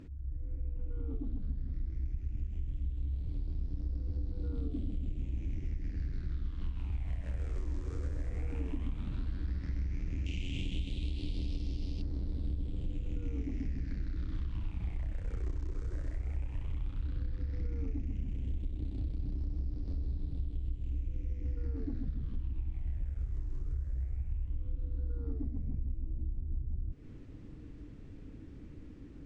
UFO-starship-engine
I made this for a futuristic starship engine backdrop noise.
alien, engine, futuristic, power, starship, throb, ufo, weird